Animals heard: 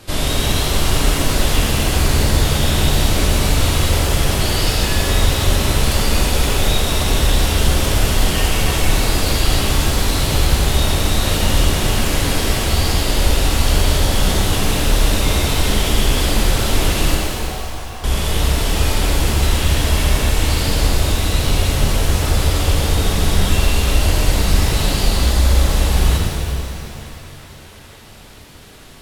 American Robin, Eastern Wood-Pewee, Red-eyed Vireo